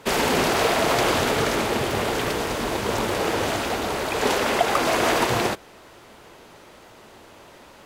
ambient Norway Nyksund shore waves hitting rocks close perspective stereo ORTF 8040
This ambient sound effect was recorded with high quality sound equipment and comes from a sound library called Harbours Of Norway which is pack of 25 audio files with a total length of 167 minutes.
ambient, harbour, myre, ocean, shore, waves